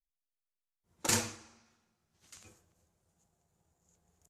Letterbox clang
The abrupt metal slam of a spring-loaded mailbox.
slam, metal, letterbox